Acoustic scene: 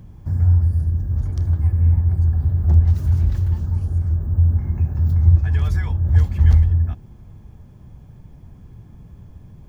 car